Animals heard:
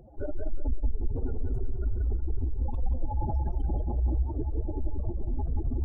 American Crow